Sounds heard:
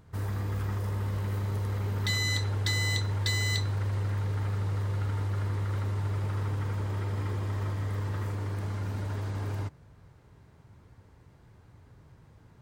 microwave